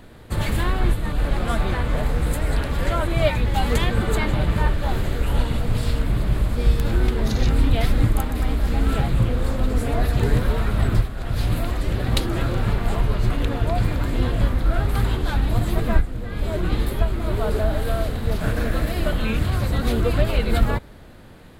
St James Park - Changing of the guard at Buckingham Palace
ambiance, ambience, ambient, atmosphere, background-sound, city, field-recording, general-noise, london, soundscape